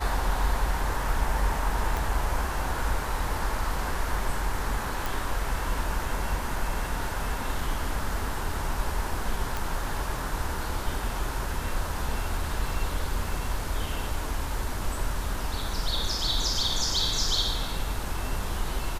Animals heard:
Ovenbird, Red-breasted Nuthatch, Red-eyed Vireo